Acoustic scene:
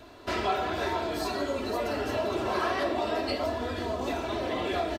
crowded indoor